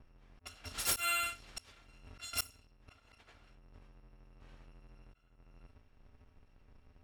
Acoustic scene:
kitchen